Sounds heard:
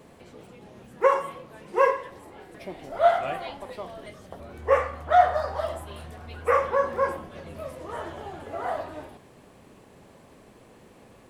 dog, domestic animals and pets, animal